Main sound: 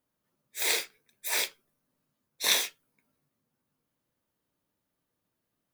sniff